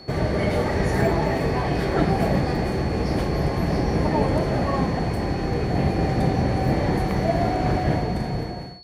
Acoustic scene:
subway